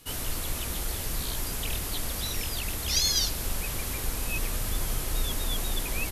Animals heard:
Chinese Hwamei, Eurasian Skylark, Hawaii Amakihi